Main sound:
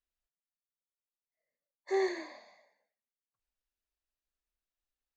sigh